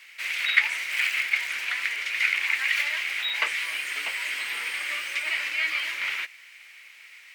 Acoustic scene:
bus